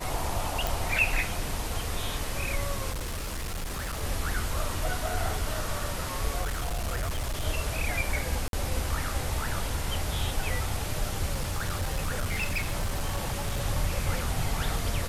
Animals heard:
Common Bulbul